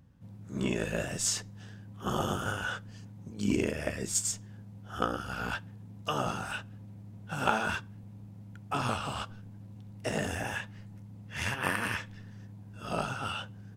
Content warning
A lizard man moaning for no particular reason.
voice, male, vocal, fantasy